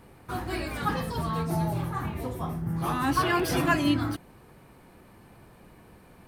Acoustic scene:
crowded indoor